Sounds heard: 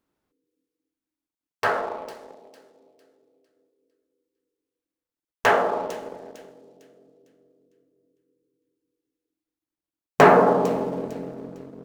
drum, percussion, musical instrument, music